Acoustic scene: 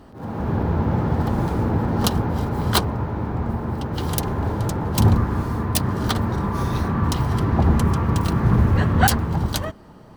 car